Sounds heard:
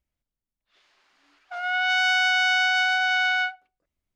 trumpet, brass instrument, musical instrument, music